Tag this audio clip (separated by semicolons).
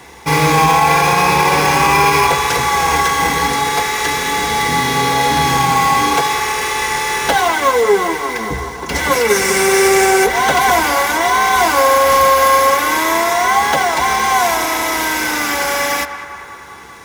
dry; hydraulic; forklift; close; lav; maneuvering